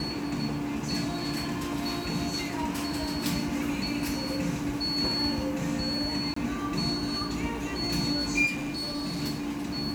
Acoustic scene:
cafe